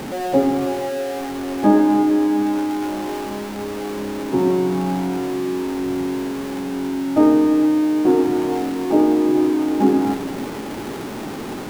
"Formatted for use in the Make Noise Morphagene. A piano which belonged to my great grandmother. This is from 1873 and sounds unbelievably lovely. Recorded with a dynamic mic going into a Doepfer A-119 and recorded by the Morphagene."
Note: we have re-formatted this sound to prevent distortion. The higher quality file will be here once it passes moderation:
field-recording, morphagene, mgreel, mylarmelodies, vintage-instrument, piano